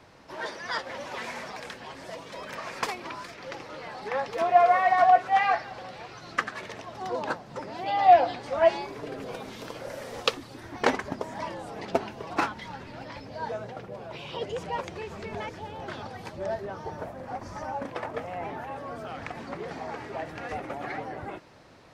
Skatepark competition atmos
Recorded at a skate competition at Port Macquarie Skate Park, teenage conversations, applaud and cheering after landing tricks, birds and skate sounds.